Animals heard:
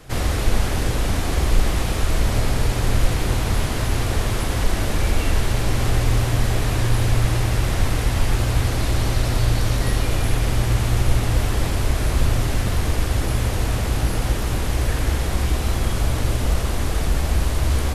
Wood Thrush